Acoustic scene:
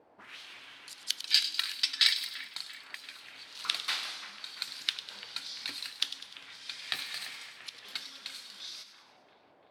restaurant